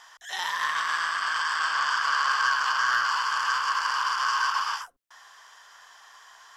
Pig Squealing recorded by Alex